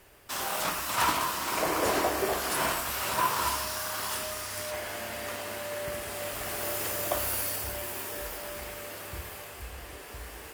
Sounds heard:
vacuum cleaner